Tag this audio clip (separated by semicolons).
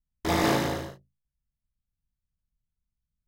gameaudio; alert; shoot; audacity; audio; game